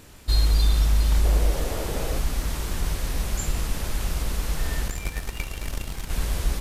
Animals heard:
Hermit Thrush